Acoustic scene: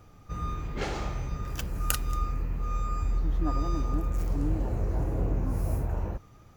residential area